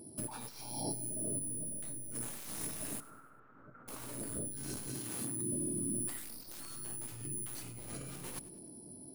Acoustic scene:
elevator